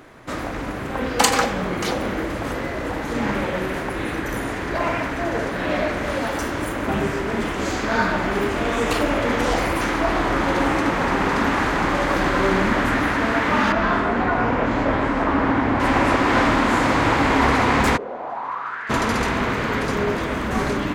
Ambience in front of a bar near a street. People talking in front of the bar (in german), cars passing by on the street in front of the bar.
Recorded with a spaced array of 2 KM184 (front) and 2 KM185 (surround) into a Zoom H6.